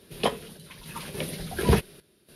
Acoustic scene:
kitchen